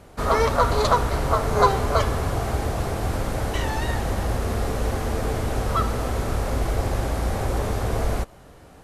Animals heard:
Canada Goose, Wood Duck